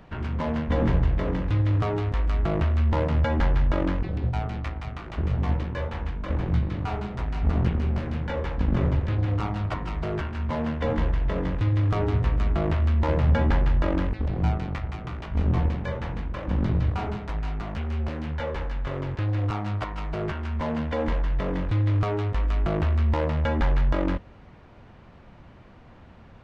There's a Japanese kodo drum added in there somewhere too.